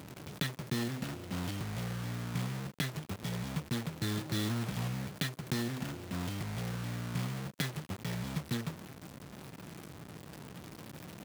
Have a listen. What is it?
SlapBass GrooveLo0p C#m 3
Funk Bass Groove | Fender Jazz Bass